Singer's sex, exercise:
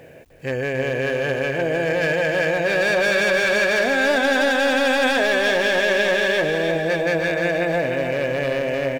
male, arpeggios